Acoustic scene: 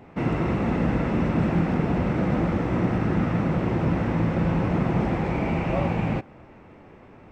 subway